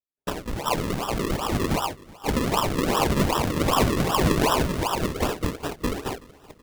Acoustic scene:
restroom